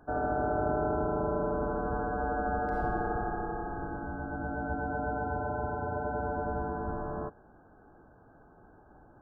pure data improvisations (3)
estudos e divertimentos diversos ao pd.